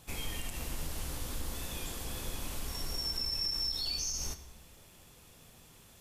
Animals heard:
Black-throated Green Warbler, Blue Jay, Red-eyed Vireo, Wood Thrush